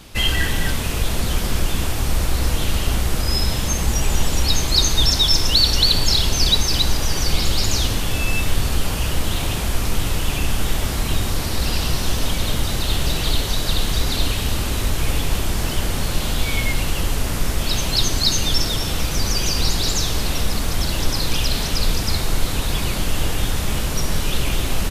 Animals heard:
Black-throated Blue Warbler, Chestnut-sided Warbler, Hairy Woodpecker, Hermit Thrush, Indigo Bunting, Ovenbird, Red-eyed Vireo